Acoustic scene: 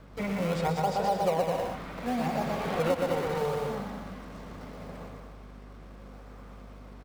car